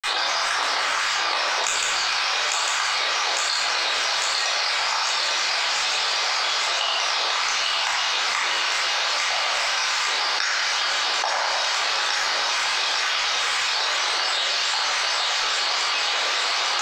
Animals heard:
Black-throated Green Warbler, Blackburnian Warbler, Red-eyed Vireo